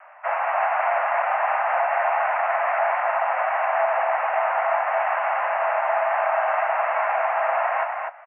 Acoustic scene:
elevator